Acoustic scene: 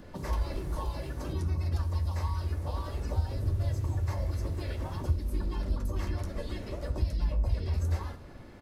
car